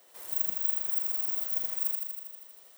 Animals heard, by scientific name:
Metrioptera brachyptera